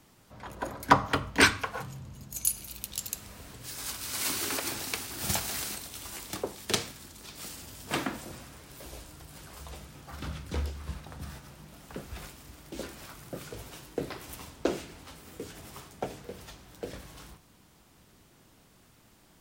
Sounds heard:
door open close, footsteps, keychain